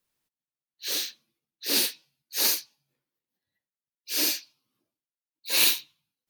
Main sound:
sniff